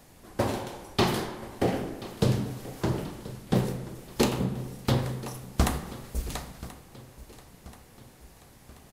I10 wooden stair
man going up on a wooden stair into a warehouse
steps, old, stair, wooden